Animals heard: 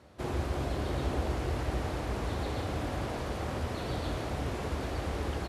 American Goldfinch